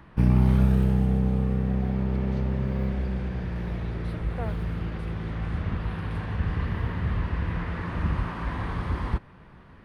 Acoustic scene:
street